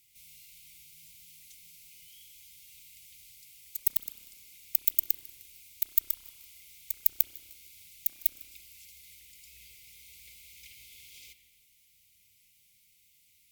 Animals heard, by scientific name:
Barbitistes serricauda